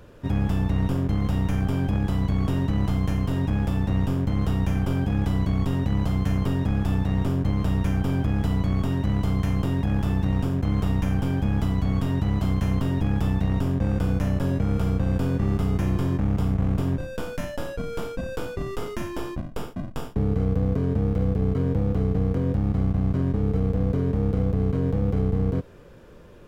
Eternal Madness
game, arcade, ambience, melody, retro, music, 8bit, background, video-game, soundtrack, loop